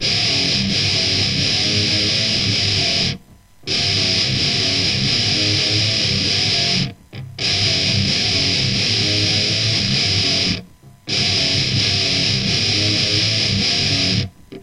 groove loop 7
i think most of thease are 120 bpm not to sure
1, groove, guitar, hardcore, heavy, loops, metal, rock, rythem, rythum, thrash